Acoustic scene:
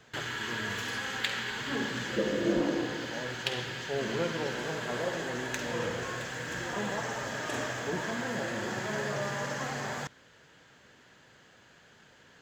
cafe